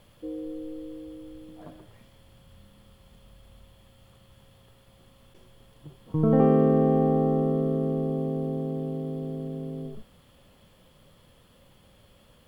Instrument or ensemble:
electric guitar